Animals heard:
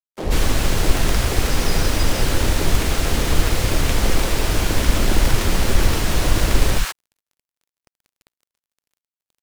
Yellow-rumped Warbler